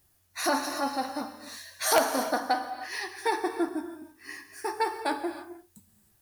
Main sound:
laughter